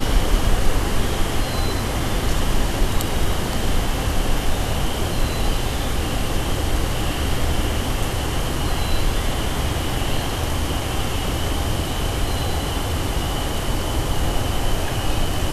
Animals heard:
Black-capped Chickadee